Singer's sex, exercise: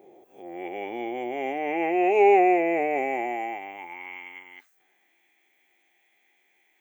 male, scales